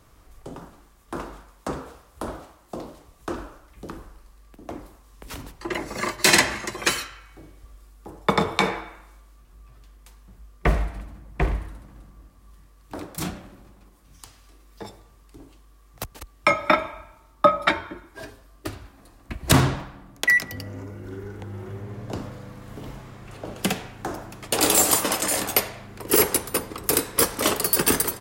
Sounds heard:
cutlery dishes, door open close, footsteps, microwave, wardrobe drawer open close